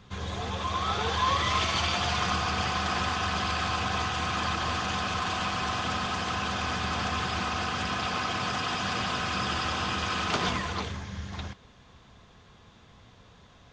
Sound of VHS tape being rewinded/fowarded and ejected from device.